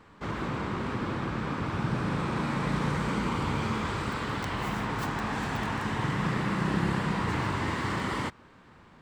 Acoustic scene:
street